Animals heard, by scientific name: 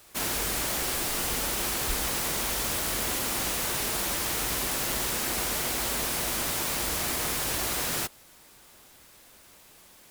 Omocestus petraeus